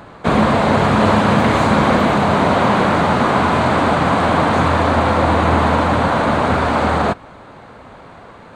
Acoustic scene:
street